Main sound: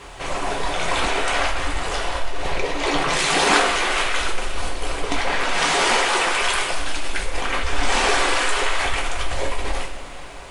waves